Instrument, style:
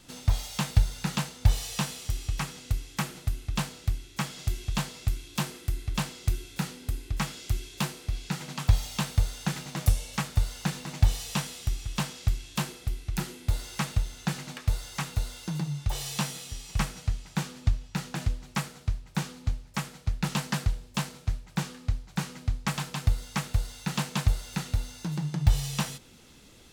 drum kit, rock